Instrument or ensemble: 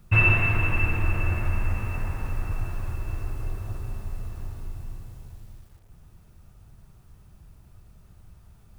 grand piano